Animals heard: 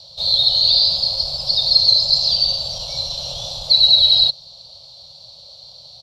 Black-throated Blue Warbler, Chestnut-sided Warbler, Rose-breasted Grosbeak, Winter Wren